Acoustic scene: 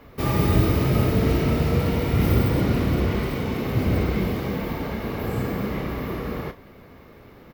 subway station